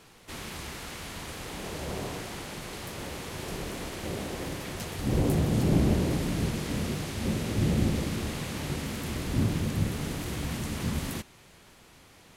Loudest Thunderclap ever
A massive Thunderclap next to me.
big, donnerschlag, extreme, gewitter, heavy, krach, laut, loud, loudest, massive, rain, real, regen, schlag, storm, sturm, Thunder, thunderstorm